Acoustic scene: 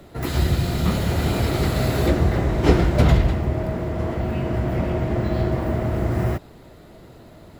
subway